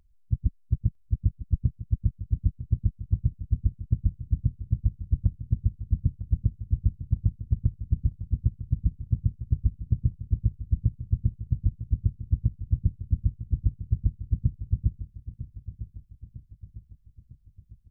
heartbeat-150bpm-limited
A synthesised heartbeat created using MATLAB. Limited using Ableton Live's in-built limiter with 7 dB of gain.
heartbeat, heart, body, synthesised